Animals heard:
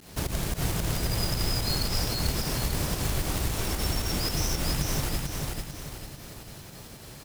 Black-throated Green Warbler